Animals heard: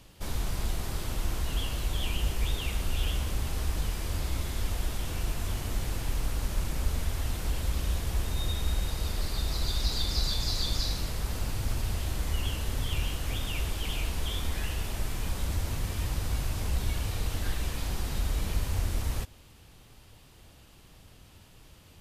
Ovenbird, Scarlet Tanager, White-throated Sparrow